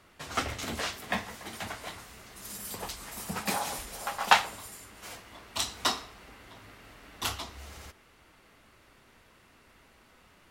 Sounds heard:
light switch